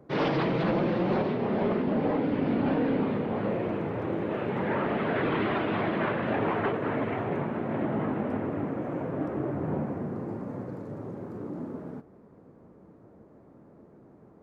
Red Arrows Jet Flyovers
The RAF Red Arrows Display Team recorded at the Royal International Air Tattoo, Fairford, UK. 15 July 2018
Air-Tattoo, Fighters, Jets